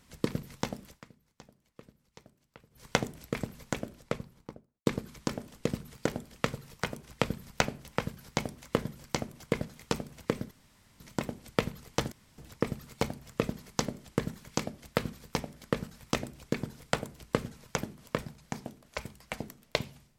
ceramic 17c boots run
Running on ceramic tiles: boots. Recorded with a ZOOM H2 in a bathroom of a house, normalized with Audacity.
footsteps, footstep, steps